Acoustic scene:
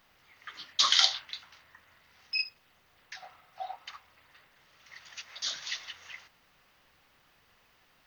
elevator